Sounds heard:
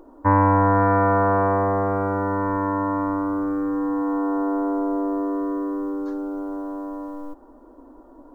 piano, keyboard (musical), musical instrument, music